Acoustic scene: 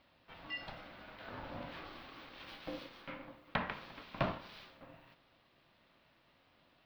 elevator